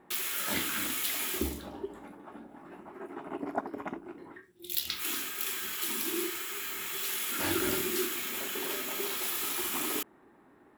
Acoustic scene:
restroom